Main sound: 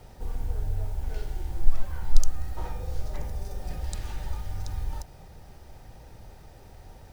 mosquito